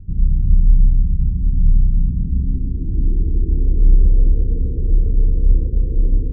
spaceship engineroom 1
Sound atmosphere of spaceship engineroom.